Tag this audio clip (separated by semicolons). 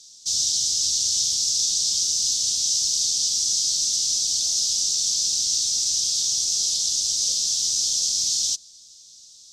summer; cicadas; Midwest